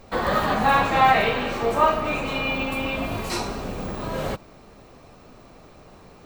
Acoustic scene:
cafe